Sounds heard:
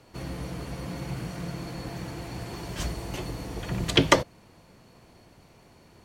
door open close